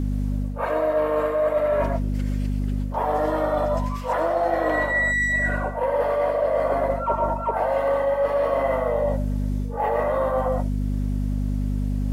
Moose Elk Moose and Elk together
Elk, Moose